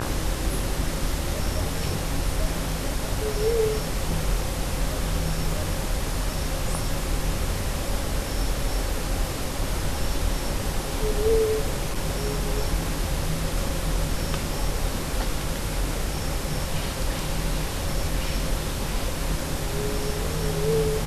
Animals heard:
White-tipped Dove